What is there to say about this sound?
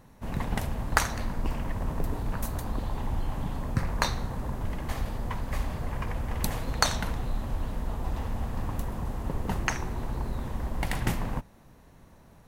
0064 Golf and birds
Playing golf, sounds of the balls and the grilles. Birds
20120116